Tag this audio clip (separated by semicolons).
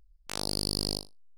5; Ace; Ambiance; atmosphere; dj; effect; electronic; electronica; Erokia; fruity; live; Loop; music; musicbox; note; pack; Piano; Random; Recording; sample; samples; sound; stab; stabs; this; three